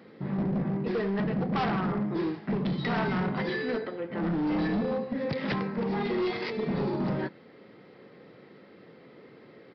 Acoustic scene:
cafe